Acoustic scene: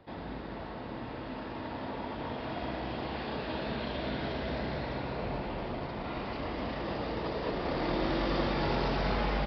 street